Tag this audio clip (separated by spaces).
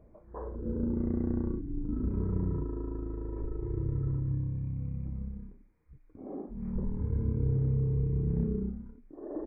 disease horror sound vocal zombie